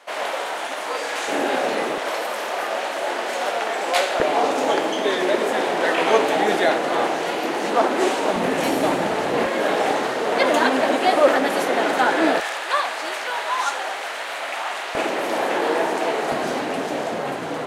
Ben Shewmaker - Omiya Train Station
Upstairs at Omiya train station when it is quite busy.
omiya, people, train